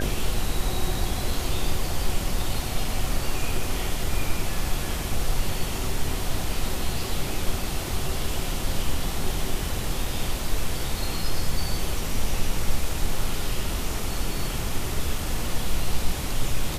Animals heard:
Winter Wren